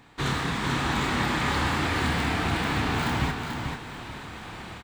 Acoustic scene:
street